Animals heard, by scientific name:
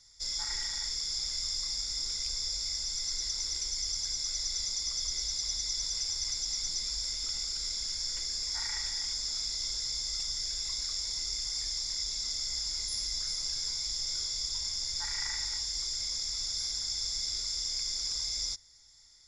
Boana albopunctata